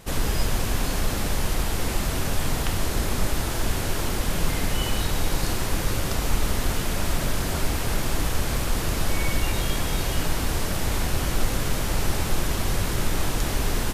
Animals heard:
Hermit Thrush